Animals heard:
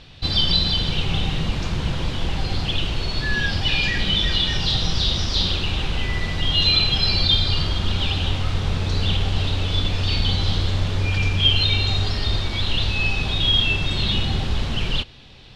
Hermit Thrush, Ovenbird, Red-eyed Vireo